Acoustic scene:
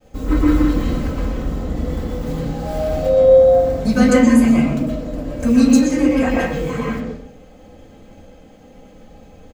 bus